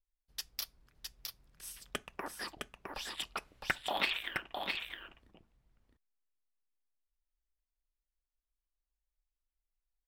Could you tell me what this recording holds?
SquelchyEwok1 4b 135bpm
Beatbox creative sounds / loop
4 bar @ 135bpm
beatbox, creative, dare-19, loop